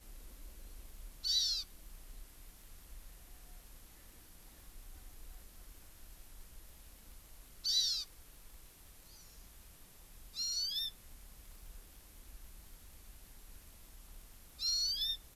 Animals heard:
Erckel's Francolin, Hawaii Amakihi